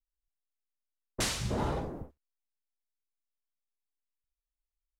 Combination of foley and synth sounds.